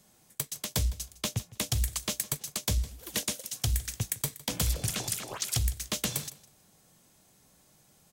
Organic Break 01 (125 bpm loop)
bass, beat, break, drum, drums, dynamic, glitch, high, hop, kick, loop, organic, range, stereo